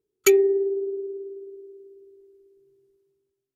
Kalimba (note G + harmonics)
A cheap kalimba recorded through a condenser mic and a tube pre-amp (lo-cut ~80Hz).
Tuning is way far from perfect.
african, ethnic, instrument, kalimba, piano, thumb, thumb-piano